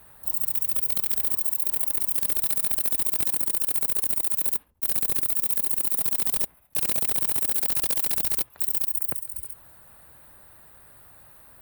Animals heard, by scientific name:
Tettigonia viridissima